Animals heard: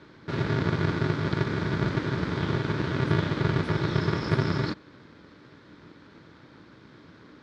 American Robin, Black-throated Green Warbler